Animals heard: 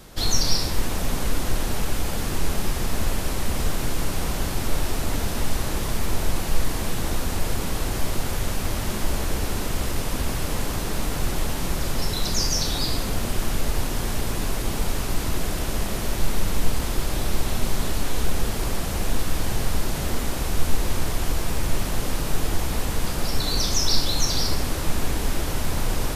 Canada Warbler